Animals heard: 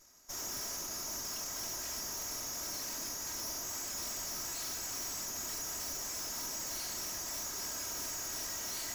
Black-faced Antthrush, Hauxwell's Thrush, Mealy Parrot, Plumbeous Antbird